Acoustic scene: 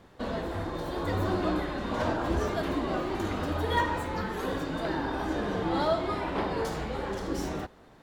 cafe